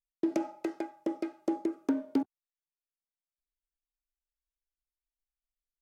JV bongo loops for ya 1!
Recorded with various dynamic mic (mostly 421 and sm58 with no head basket)
bongo, congatronics, loops, samples, tribal, Unorthodox